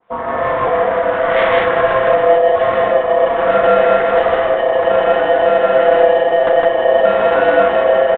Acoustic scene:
restaurant